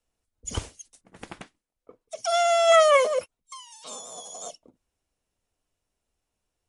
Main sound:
crying